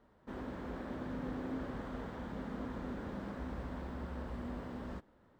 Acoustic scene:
residential area